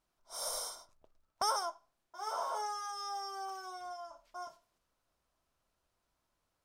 rubber chicken08
A toy rubber chicken